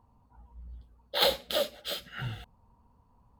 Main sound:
sniff